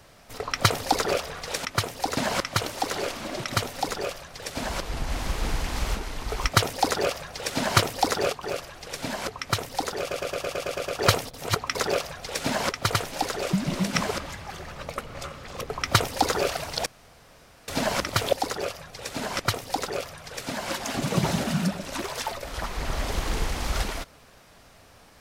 This is a short extract from a sound installation 'The Ocean Misses a Beat' commissioned for a festival in Plymouth, UK and subsequently presented in Chester as part of the 'Up the Wall' Festival. It features recordings of the sea I made at Heybrook Bay in Devon.